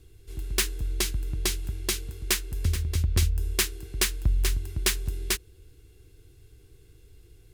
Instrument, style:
drum kit, punk